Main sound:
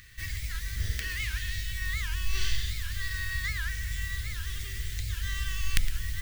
mosquito